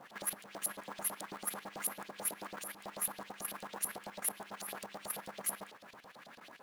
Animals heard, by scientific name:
Hexacentrus unicolor